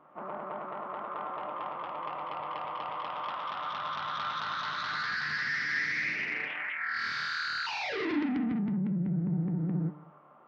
Recorded my guitar amp. Used a analogue delay pedal to create the sound.